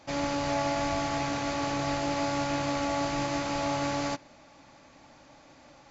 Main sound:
fan